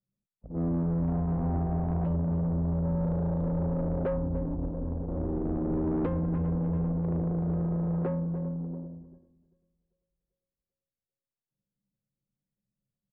Low Bassy Ambiance
Edited, Mastered